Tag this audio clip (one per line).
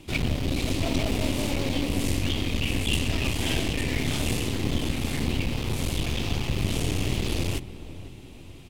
flute
park
singing
Nanhui
voices
Asian
music
Chinese
China
ambience
field-recording
Shanghai
construction
suburb